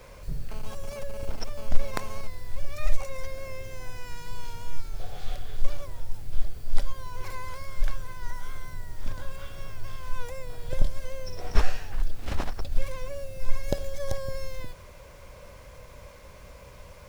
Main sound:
mosquito